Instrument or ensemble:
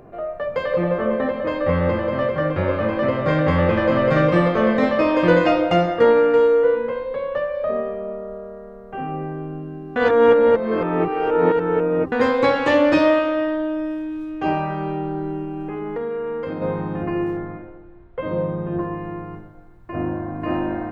solo piano